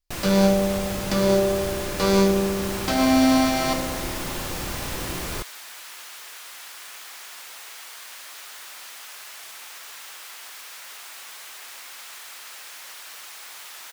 Arcade Countdown
Synthesized countdown for games.
136bpm, cart, countdown, game, synth